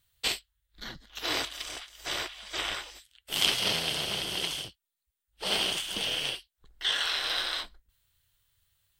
Stuffy nose
Nose, Sick, Stuffy